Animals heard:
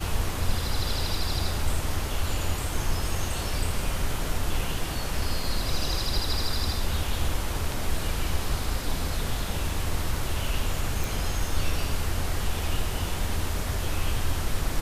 Black-throated Blue Warbler, Brown Creeper, Dark-eyed Junco, Red-eyed Vireo